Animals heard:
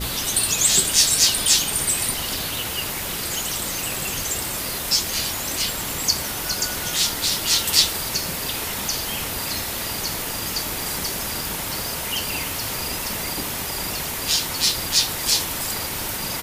Northern Puffback